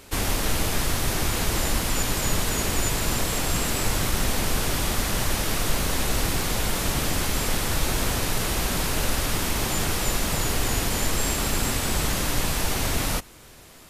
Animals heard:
Golden-crowned Kinglet